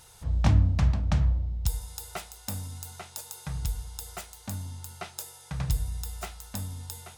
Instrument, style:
drum kit, latin